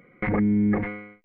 PPG 021 Fretless LeadSynth G#2
The sample is a part of the "PPG MULTISAMPLE 021 Fretless LeadSynth"
sample pack. It is a sound similar to a guitar sound, with some
simulated fretnoise at the start. Usable as bass of lead sound. In the
sample pack there are 16 samples evenly spread across 5 octaves (C1
till C6). The note in the sample name (C, E or G#) does indicate the
pitch of the sound but the key on my keyboard. The sound was created on
the Waldorf PPG VSTi. After that normalising and fades where applied within Cubase SX & Wavelab.
bass, lead, multisample, ppg